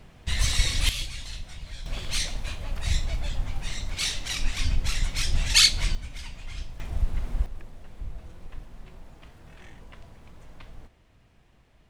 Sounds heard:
bird, wild animals, animal